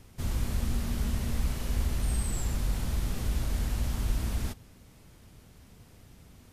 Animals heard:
Hermit Thrush